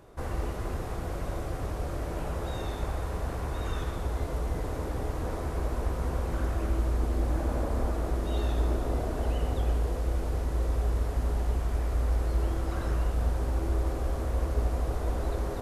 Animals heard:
American Robin, Blue Jay, Red-bellied Woodpecker